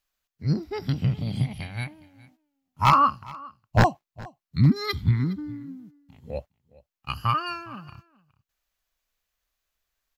Crazy Man Noises 2
A man peeking out of a hole in the ground. Talk to him, hm?
vocal, male, strange, voice, man, crazy, funny, rpg